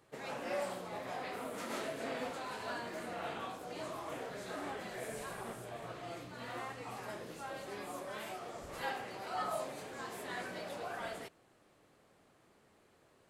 Hip Mediterranean Restaurant Ambience
The sound of a busy Los Angeles bar/restaurant that sells mediterranean type food.
ambience, bar, chatter, crowd, field-recording, los-angeles, people, restaurant, talking, voices